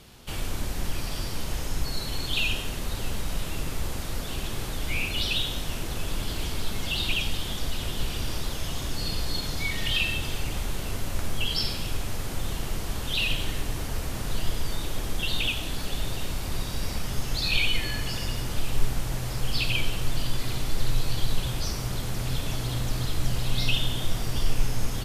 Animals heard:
Black-throated Green Warbler, Ovenbird, Red-eyed Vireo, Wood Thrush